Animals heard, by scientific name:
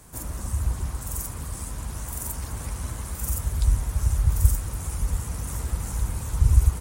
Euchorthippus declivus